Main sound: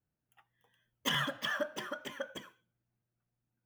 cough